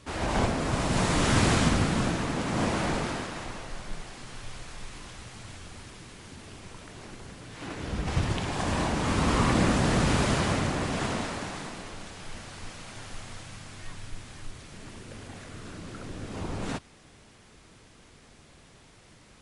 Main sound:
waves